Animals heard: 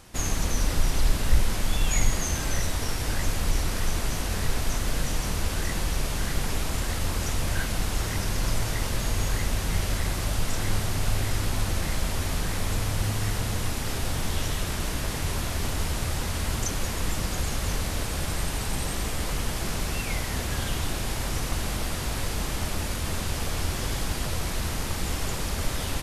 Keel-billed Toucan, Long-tailed Manakin